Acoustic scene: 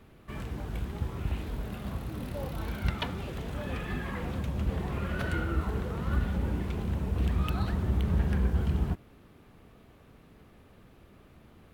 park